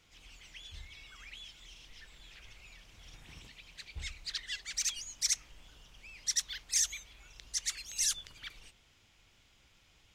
arguing birds
Birds (mostly thrushes) arguing over food on a snowy but sunny day in Reykjavik, Iceland.
thrush, reykjavik, iceland, suburb, winter